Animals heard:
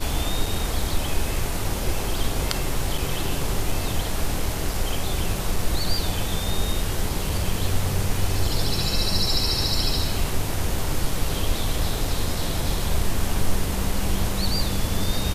Blackburnian Warbler, Eastern Wood pewee, Ovenbird, Pine Warbler, Red-breasted Nuthatch, Red-eyed Vireo